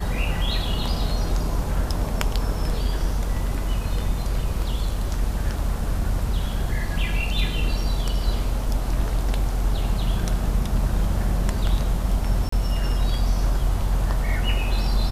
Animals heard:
Black-throated Green Warbler, Blue-headed Vireo, Hermit Thrush, Swainson's Thrush